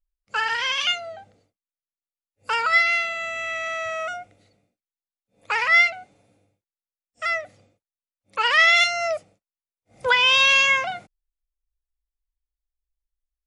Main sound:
cat meow